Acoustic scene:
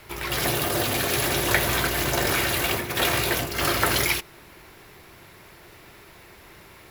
kitchen